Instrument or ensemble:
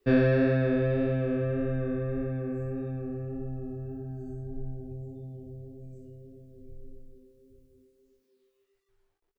harpsichord